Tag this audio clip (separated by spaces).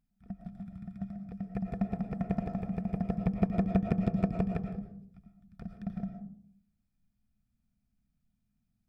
c4 delphi pipe pipes plastic pvc rubber s1 s4 spring string